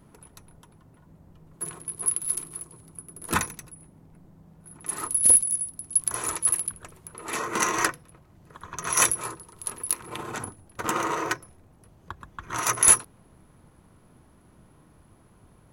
Scraping, jiggling and shaking a looped chain attached to the metal leg on a picnic table.
chain-link, chains, metal-chains, scrape